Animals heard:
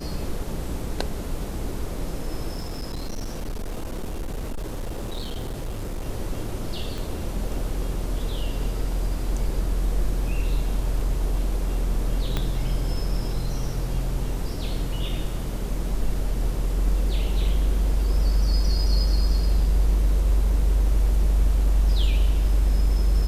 Black-throated Green Warbler, Blue-headed Vireo, Dark-eyed Junco, Yellow-rumped Warbler